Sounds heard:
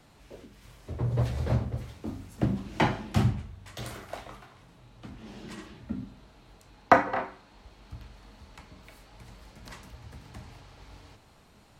footsteps, keyboard typing, wardrobe drawer open close